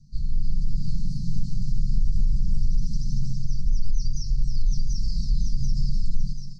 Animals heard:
Rufous-collared Sparrow, Slate-throated Redstart